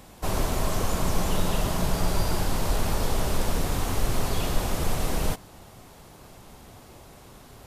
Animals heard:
Black-throated Green Warbler, Blackburnian Warbler, Red-eyed Vireo